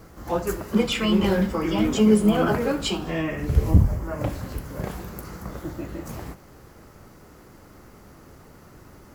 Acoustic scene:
subway station